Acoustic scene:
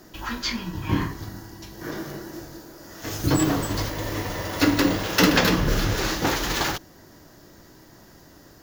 elevator